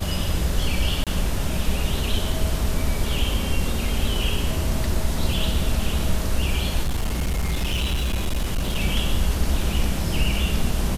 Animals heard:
Hermit Thrush, Red-eyed Vireo